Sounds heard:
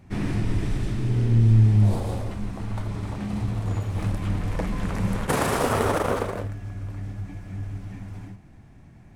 truck, motor vehicle (road), vehicle